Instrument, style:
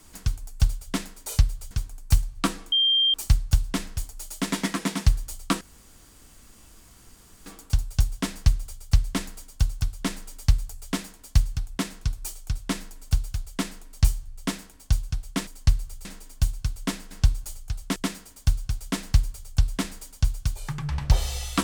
drum kit, rock